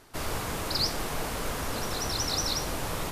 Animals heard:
Dusky Flycatcher, MacGillivray's Warbler